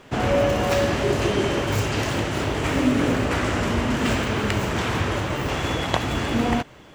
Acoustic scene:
subway station